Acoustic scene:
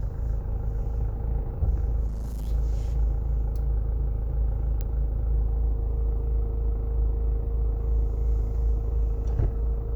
car